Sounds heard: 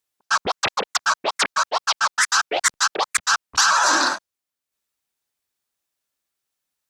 scratching (performance technique), musical instrument, music